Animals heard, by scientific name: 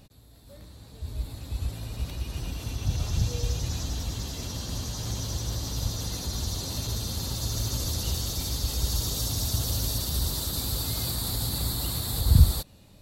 Neotibicen tibicen